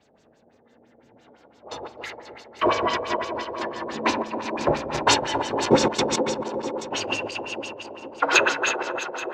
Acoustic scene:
kitchen